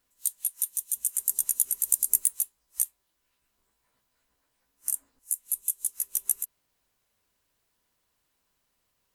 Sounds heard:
bicycle, vehicle